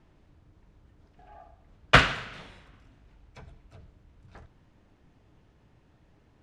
The house opposite of mine gets a new roof. The workers throw the old tiles down into a container in the street. Marantz PMD670 with AT825 recorded from some 5 metres away. Unprocessed.